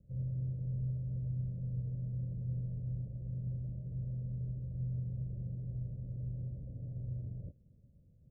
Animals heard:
American Robin, Northern Cardinal, Swamp Sparrow